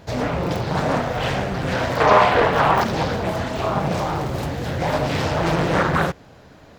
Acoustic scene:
restaurant